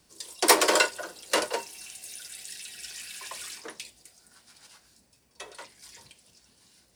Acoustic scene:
kitchen